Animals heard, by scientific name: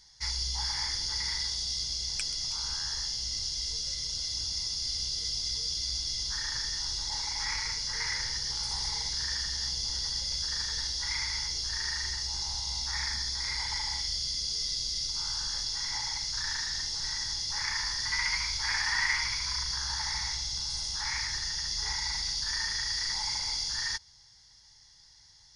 Boana albopunctata